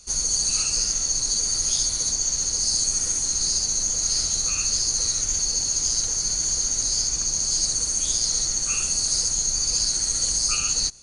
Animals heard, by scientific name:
Adenomera marmorata, Boana faber